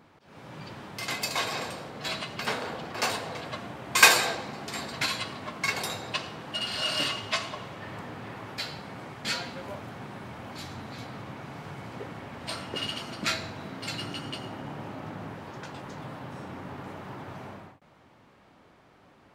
Fer-Bruits2
Manipulation of metal stuff in a building site recorded on DAT (Tascam DAP-1) with a Rode NT4 by G de Courtivron.
building, iron, metal, noise, site, work